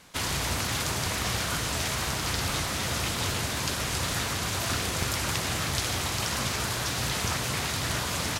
Stereo recording from multiple spots of about 8-9 tracks of rain, recorded with a Rode NT1 at various points in around my house near windows and out my garage (probably not the best idea using a condenser mic to do this but it was after I stopped recording a song due to the rain). There's too many synths and not enough ambiances and SFX here so I figured I'd contribute.
concrete, heavy-rain, oregon-rain, outdoors, rain, stereo